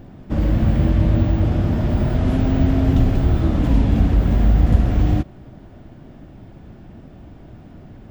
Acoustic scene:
bus